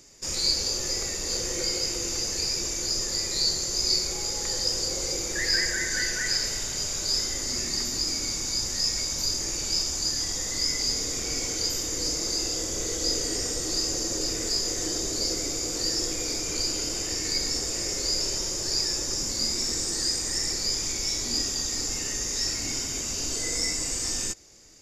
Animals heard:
Cinereous Tinamou, Elegant Woodcreeper, Hauxwell's Thrush, Screaming Piha, Solitary Black Cacique, White-rumped Sirystes